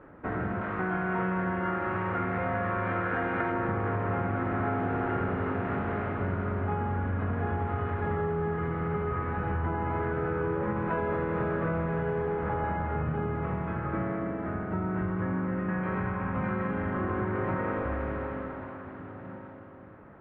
Beach Piano
beach, Cinematic, Film, Keys, Love, Movie, Music, Ocean, Peaceful, Piano, Sea, shore, Sound, Travel, Waves